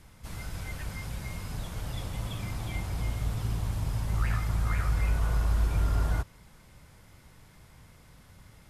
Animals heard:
Slate-colored Boubou, Sulphur-breasted Bushshrike